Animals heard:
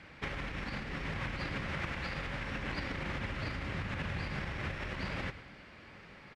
unidentified bird